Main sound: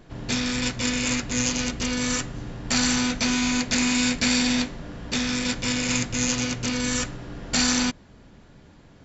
slide rail